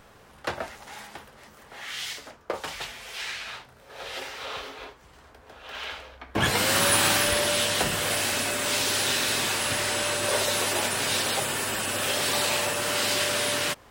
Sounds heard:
vacuum cleaner